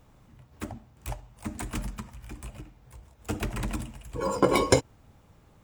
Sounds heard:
cutlery dishes, keyboard typing